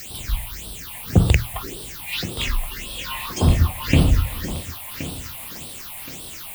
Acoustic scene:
elevator